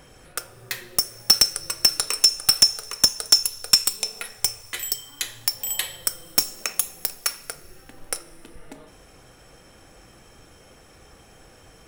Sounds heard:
bicycle bell, alarm, bicycle, vehicle, bell